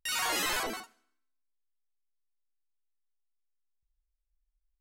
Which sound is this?
Retro Game Sounds SFX 140
pickup, effect, fx, gameover, sounddesign, sfx, gun, electric, freaky, shoot, sci-fi, retrogame, weapon, sound, soundeffect